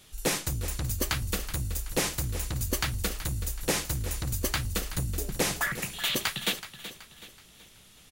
Hard aggressive drum-n-bass style beat. Has a fill in the fourth bar.
140bpm, beat, break, breakbeat, distorted, drum, hard, loop, synth